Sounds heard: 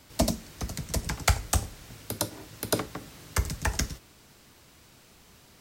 keyboard typing